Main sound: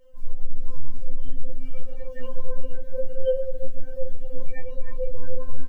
mosquito